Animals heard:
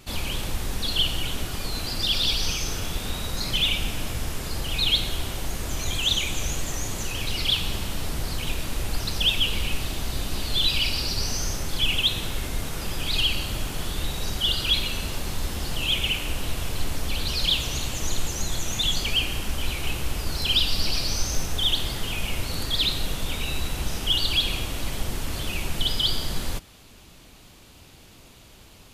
Black-and-white Warbler, Black-throated Blue Warbler, Eastern Wood pewee, Ovenbird, Red-eyed Vireo